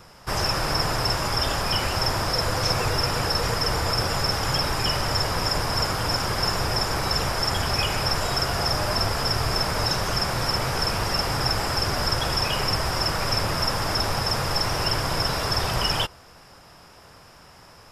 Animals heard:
White-browed Coucal